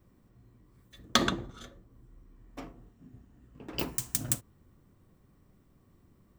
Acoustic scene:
kitchen